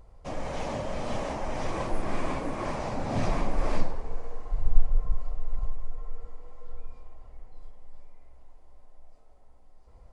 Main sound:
train